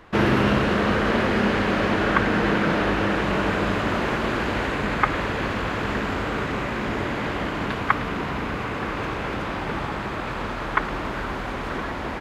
31.08.2013: Sound of traffic ticking of traffic lights on Legnicka street in Wroclaw (Poland).
marantz pdm661mkII + shure vp88